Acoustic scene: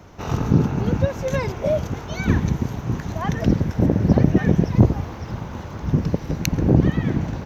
street